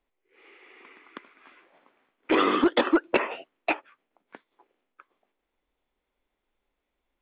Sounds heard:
cough, respiratory sounds